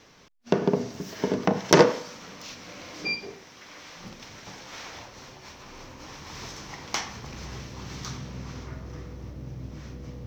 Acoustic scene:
elevator